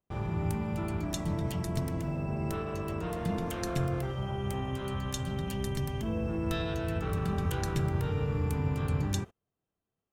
After Voyage 01
a short piece of music
electronic, soft, music, short, theme